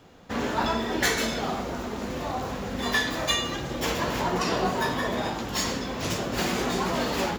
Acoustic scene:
crowded indoor